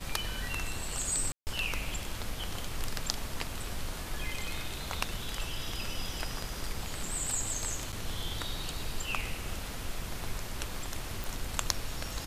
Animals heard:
Bay-breasted Warbler, Unknown Mammal, Veery, Wood Thrush, Yellow-rumped Warbler